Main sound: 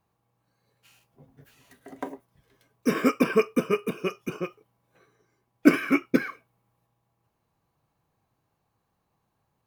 cough